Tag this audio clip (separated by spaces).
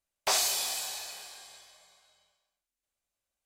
acoustic stereo rick drum